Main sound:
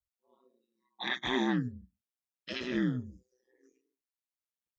throat clearing